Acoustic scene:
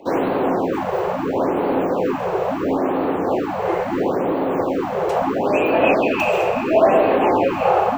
subway station